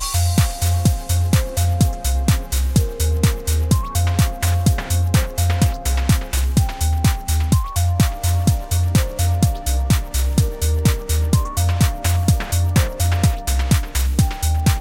A light loop with some stereo effects